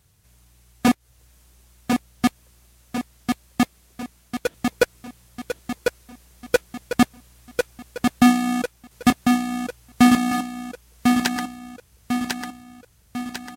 Enjoy. Couldn't find it on the net so made it! Comment if you use it please.
Arcade, Computer, Game, Pong, Tennis